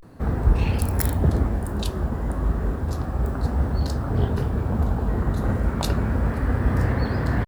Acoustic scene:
residential area